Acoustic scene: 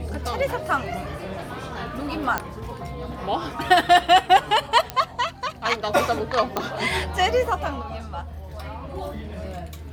crowded indoor